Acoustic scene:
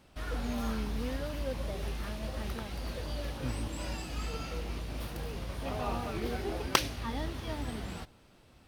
park